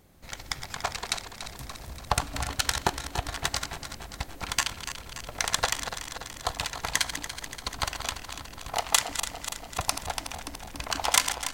Sounds of pressing buttons on a plastic stationary telephone. Zoom H2 recording, close distance, windshield, low gain.